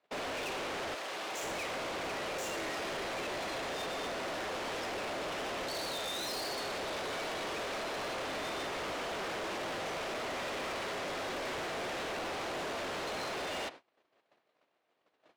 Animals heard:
Black-capped Chickadee, Eastern Wood-Pewee, Northern Cardinal